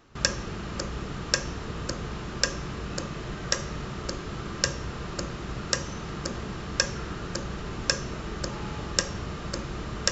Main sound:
valve